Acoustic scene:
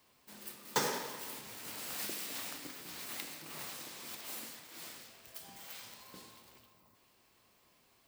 elevator